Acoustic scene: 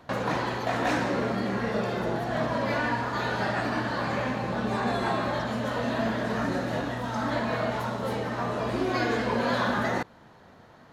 crowded indoor